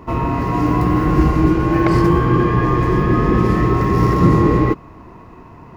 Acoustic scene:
subway